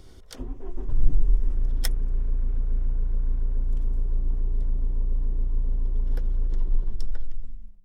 sons cotxe motor dins 2011-10-19
car, field-recording, sound